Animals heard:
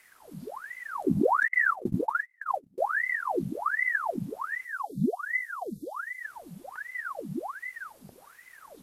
Eurasian Skylark, Hawaii Amakihi